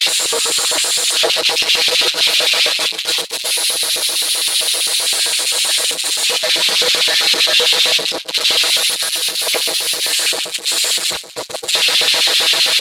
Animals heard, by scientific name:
Tettigonia cantans